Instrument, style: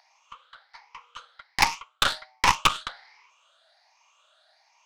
drum kit, rock